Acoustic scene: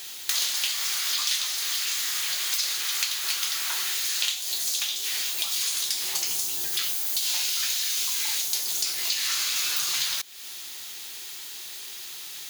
restroom